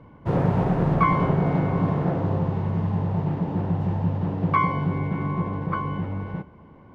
Enas (An aural character sketch)
This is a sound design and ambient piece that makes me think of an auditory sketch of a person realizing that they are insane.
ambient, distant, dreamlike, eerie, Halloween, haunted, horror, spooky, strange, uneasy